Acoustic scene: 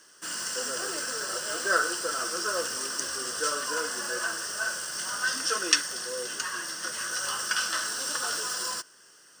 restaurant